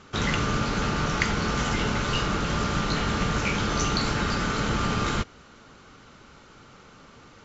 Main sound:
pump